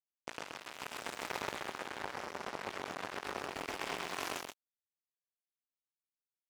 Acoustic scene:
street